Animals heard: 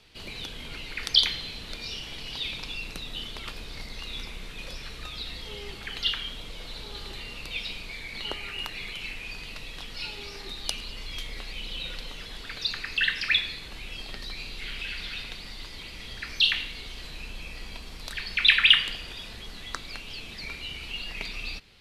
Hawaii Amakihi, Omao, Red-billed Leiothrix